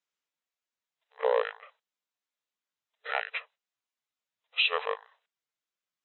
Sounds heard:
speech synthesizer, speech, human voice